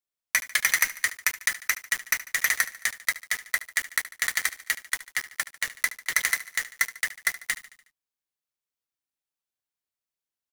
Castanets, Multi, A (H1)
Raw audio of a pair of plastic castanets being played rhythmically. Recorded simultaneously with the Zoom H1, Zoom H4n Pro and Zoom H6 (XY) recorders to compare the quality. Thee castanets were about 1 meter away from the recorders.
An example of how you might credit is by putting this in the description/credits:
The sound was recorded using a "H1 Zoom recorder" on 11th November 2017.
Castanet, Castanets, Flamenco, H1, Percussion, Plastic, Rhythm, Spanish